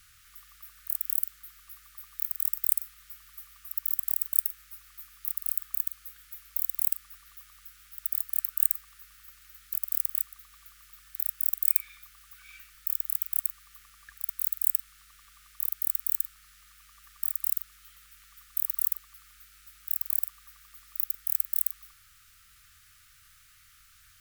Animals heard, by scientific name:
Barbitistes yersini